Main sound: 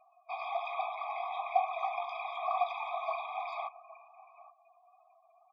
pump